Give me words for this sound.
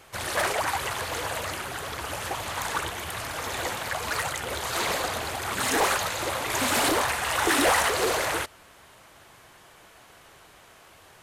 Pienet aallot hiekkarantaan, liplatus / Small waves on the beach, lapping
Järven pienet aallot liplattavat rannassa lähellä.
Paikka/Place: Suomi / Finland / Hiidenvesi
Aika/Date: 21.09.1993